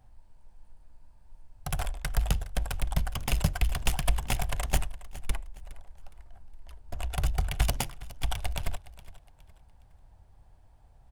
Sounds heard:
computer keyboard, typing, domestic sounds and home sounds